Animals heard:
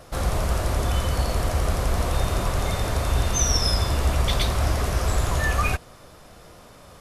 Red-winged Blackbird, Song Sparrow, Wood Thrush